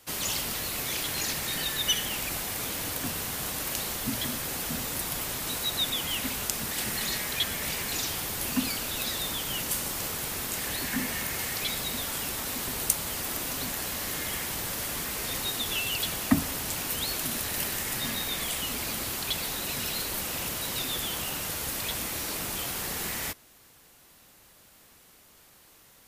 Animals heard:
Red-backed Scrub-Robin, White-browed Sparrow-Weaver